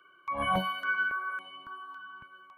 game button ui menu click option select switch interface